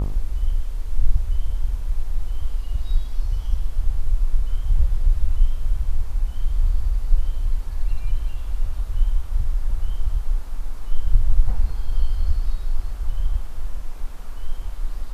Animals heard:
Hermit Thrush, Northern Parula, Red-winged Blackbird, Yellow-rumped Warbler